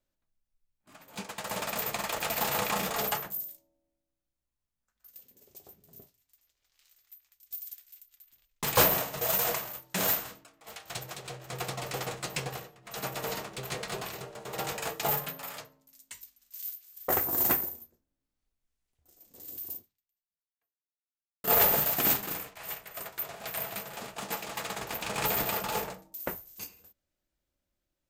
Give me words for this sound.
Dragging a chain out of a sink
Recordings of a heavy chain being drug out of a kitchen sink. Pretty loud and sharp-sounding. Most of the brightness is around 14k if you want to EQ it out. Recorded with two Kam i2's into a Zoom H4N.
bright, chain, dark, drag, dungeon, freaky, holy-crap, kitchen-sink, long, loud, sharp